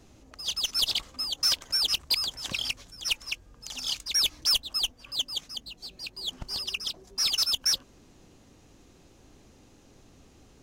pollitos chiken lillttle bird ken
Grabacion de unos pollitos recien nacidos en su corral
birds, chiken, ken, little, poliitos